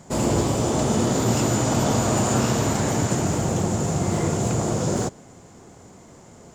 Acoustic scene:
subway station